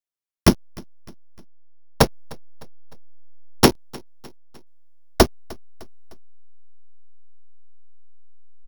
Throwing the basketball from one hand to the other, slowly.